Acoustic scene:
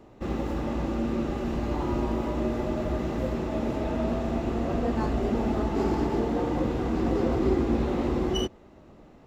subway